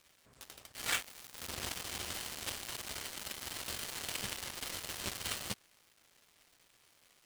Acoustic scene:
kitchen